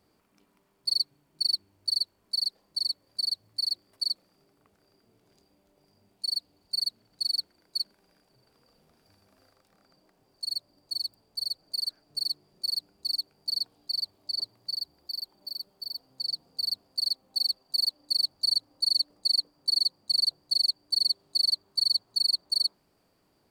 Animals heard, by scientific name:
Gryllus bimaculatus